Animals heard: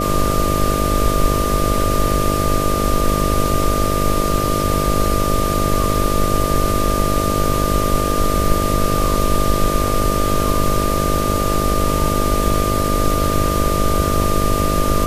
American Herring Gull